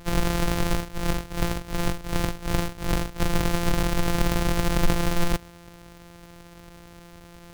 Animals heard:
Golden-crowned Kinglet, Yellow-rumped Warbler